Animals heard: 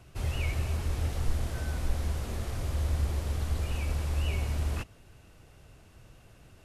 American Robin, Blue Jay